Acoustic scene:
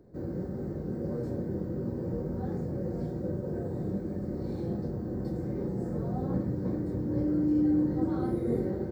subway